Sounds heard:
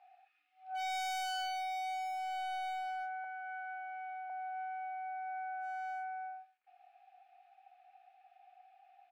wind instrument and woodwind instrument, musical instrument, music